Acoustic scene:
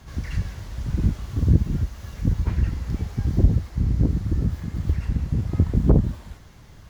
residential area